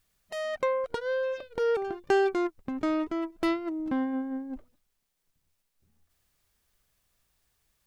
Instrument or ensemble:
acoustic guitar